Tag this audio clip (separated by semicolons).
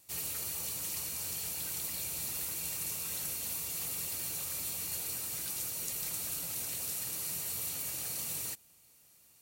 water; shower; 16bit; field-recording